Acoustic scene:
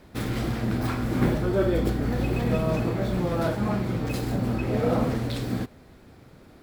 crowded indoor